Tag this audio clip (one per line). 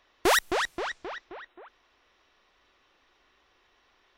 analog
beep
delay
electronic
fx
korg
monotron
space
synth
synthesizer